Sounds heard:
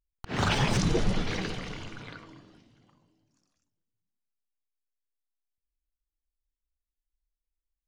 gurgling, water